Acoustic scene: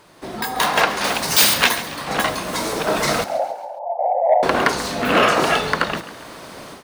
restaurant